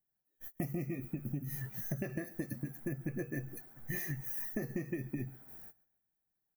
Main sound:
laughter